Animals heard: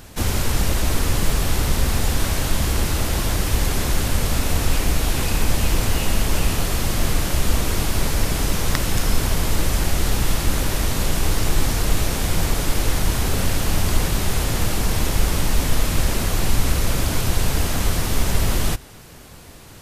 Black-throated Green Warbler, Scarlet Tanager